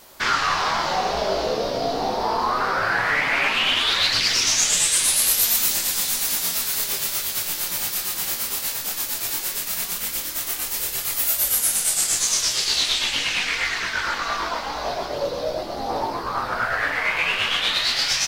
Some effect. Something like wind or train?